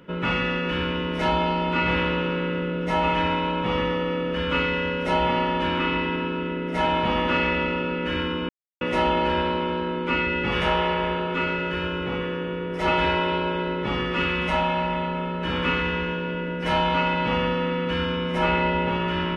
bec bells pealing cropped
four-bell tower at Bethesda Church, Saratoga Springs NY USA - electronic control rings the bells at random. Long tail fade to silence at the end. SM58 up in the tower to Behringer USB interface to Audacity, trimmed and amplified.
ringing, bells, church, pealing